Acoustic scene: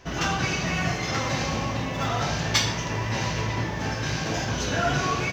crowded indoor